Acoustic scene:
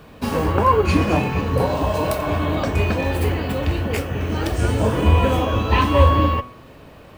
park